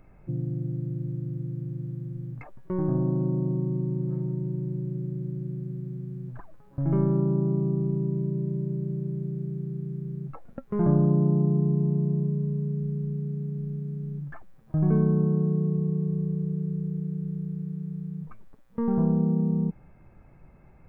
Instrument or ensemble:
electric guitar